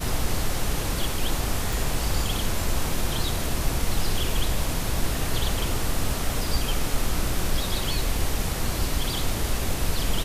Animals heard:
Red-eyed Vireo